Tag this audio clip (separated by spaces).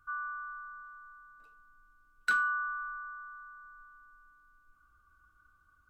doors bell